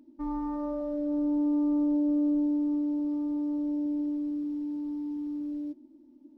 a beat sound